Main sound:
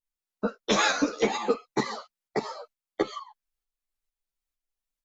cough